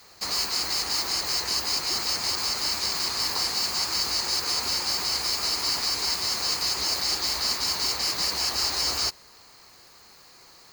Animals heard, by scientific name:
Cicada orni